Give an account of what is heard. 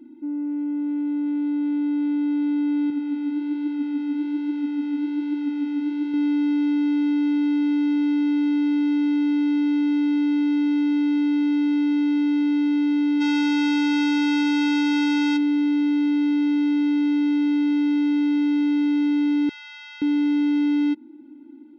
Dist Feedback D-4th str
Feedback from the open D (4th) string.